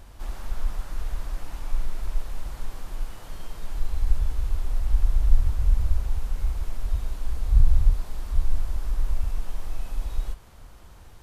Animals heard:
Hermit Thrush